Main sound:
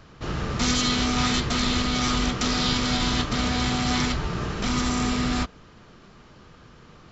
slide rail